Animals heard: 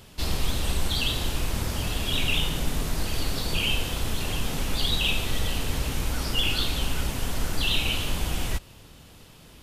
American Crow, Eastern Wood pewee, Red-eyed Vireo